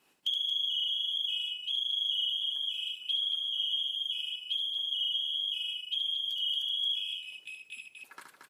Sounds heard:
alarm